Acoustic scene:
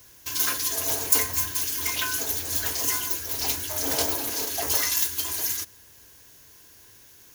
kitchen